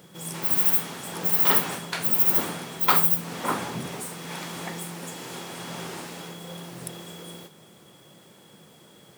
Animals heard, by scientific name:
Eupholidoptera smyrnensis